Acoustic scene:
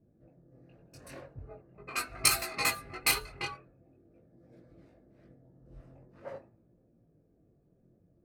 kitchen